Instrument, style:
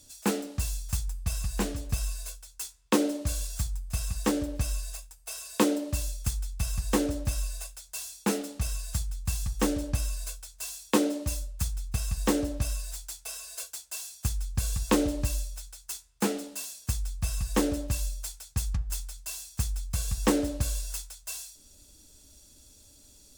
drum kit, hiphop